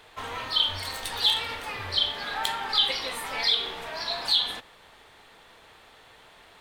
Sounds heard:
chirp and tweet, bird vocalization and bird call and bird song, bird, wild animals, animal